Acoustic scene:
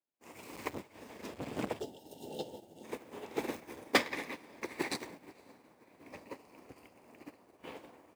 residential area